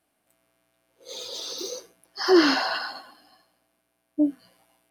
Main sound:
sigh